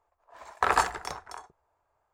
Pencil's falling